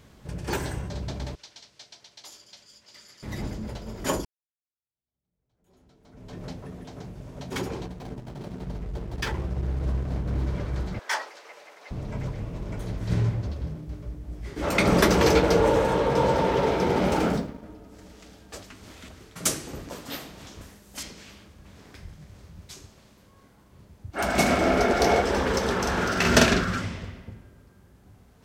An elevator trip in old panel 9th floor USSR house.
Wall-button
press: elevator call.Elevator arrives, doors opens, i walk in.An
elevator trip up from lowest floor to highest.Recorded with Zoom H2,
4-mics mode, then filtered a bit and mixed manually.
doors, close, up, household, elevator, open, house, lift, city